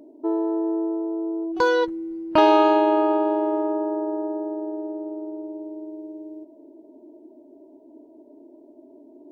guitar riff 3
jazzy, groovie, acid, pattern, fusion, funk, guitar, lines, jazz